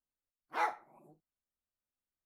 Dog Barking Single 1
Jack Russell Dog trying to bite something.
fighting, biting, attack, woof, lurching, barking, bite, animal, dog, Jack-russell, attacking, fight, woofing